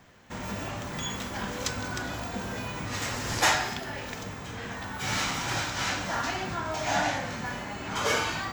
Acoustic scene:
crowded indoor